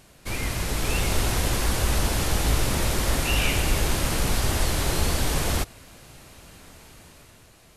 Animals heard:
Great Crested Flycatcher